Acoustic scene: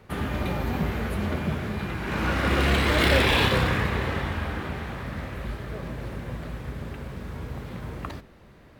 residential area